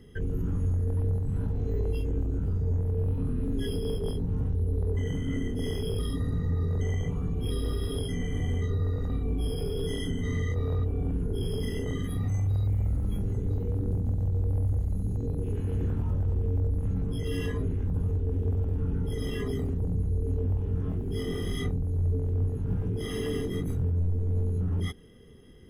Picture yourself being abducted by a highly advanced alien race, you're trapped inside one of their crafts, being far far away from earth at this point, I guess this is a soundscape that reminds me of it, created by experimenting with various free plugins including dtblkfx and thesis2b, both amazing tools on their own, more than capable of giving you glitchy squelchy hi-tech sounds.